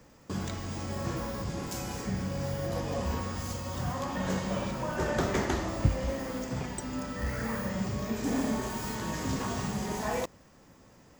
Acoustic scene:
cafe